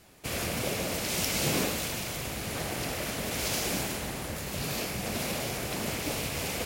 The sea recorded in Thailand, around Rayong at night. Peaceful waves lapping against the shore, mild wind every so often.